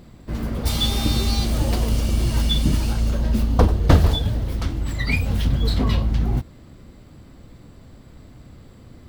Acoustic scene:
bus